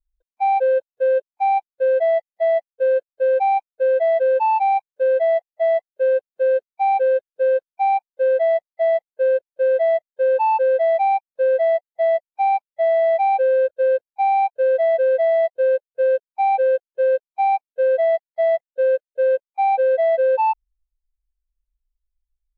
Pixel Flute Melody Loop
Useful for happy area and shops in pixel games
Thank you for the effort.
pixel, ocarina, flute, melody, music, happy, loop, game